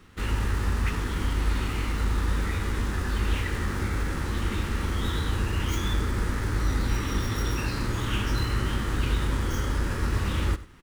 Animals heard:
Common Grackle, Eastern Wood-Pewee, Red-eyed Vireo, Red-winged Blackbird, Song Sparrow